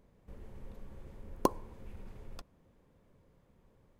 Popping my mouth with my finger. Recorded with a TASCAM DR-05 Linear PCM Recorder.
lips, plop, pops